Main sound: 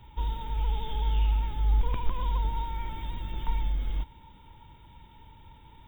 mosquito